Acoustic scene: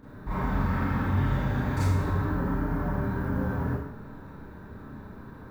street